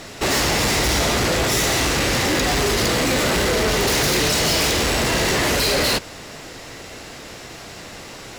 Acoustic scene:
crowded indoor